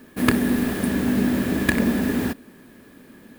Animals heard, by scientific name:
Poecilimon hamatus